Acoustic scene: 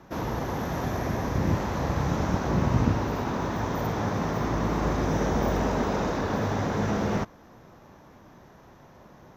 street